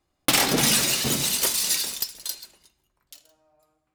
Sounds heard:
shatter, glass